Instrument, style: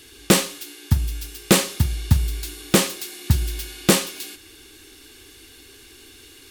drum kit, rock